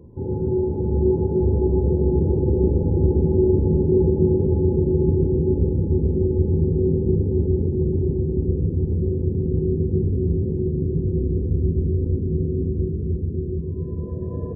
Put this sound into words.
Horror ambient created to bring an empty and scary feeling to a project. Created with a synthesizer, recorded with MagiX studio, edited with MagiX studio and audacity. Enjoy!